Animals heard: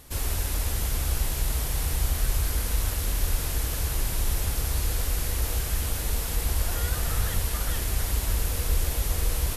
Erckel's Francolin